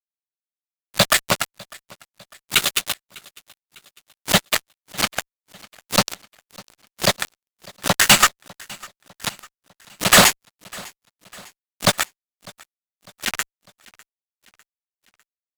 Hunting and pecking on an old computer keyboard
aka, pretty much how everyone's Dad types. (I used an old Gateway 2000 keyboard, circa 1994, for this, in case anyone's curious.)
computer, hunting, hunting-and-pecking, keyboard, pc, pecking, slow, typing